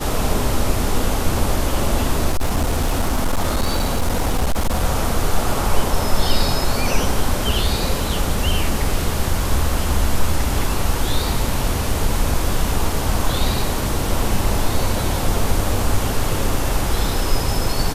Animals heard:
Black-throated Green Warbler, Hermit Thrush, Scarlet Tanager